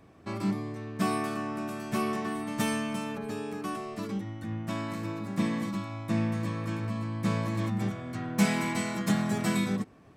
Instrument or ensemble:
acoustic guitar